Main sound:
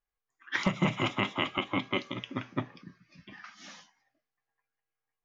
laughter